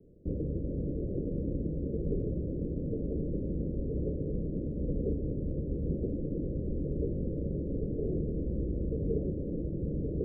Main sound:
slide rail